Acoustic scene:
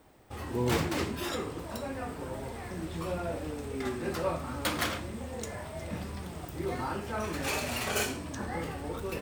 restaurant